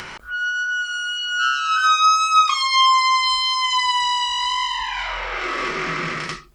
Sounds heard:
squeak